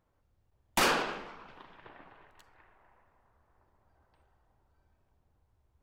44 magnum fired in an open field with a fair amount of echo from surrounding trees.